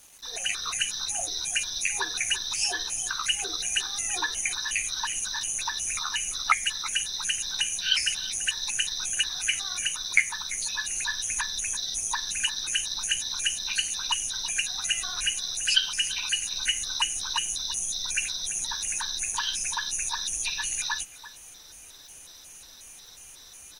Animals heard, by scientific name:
Dendropsophus minutus, Dendropsophus nanus, Leptodactylus podicipinus, Physalaemus albonotatus, Physalaemus cuvieri, Pithecopus azureus